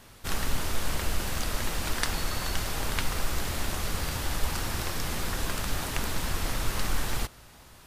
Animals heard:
Black-throated Green Warbler